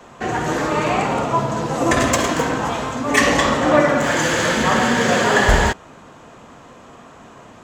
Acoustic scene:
cafe